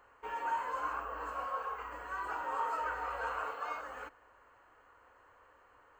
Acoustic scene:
cafe